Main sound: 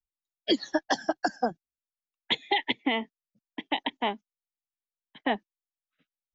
cough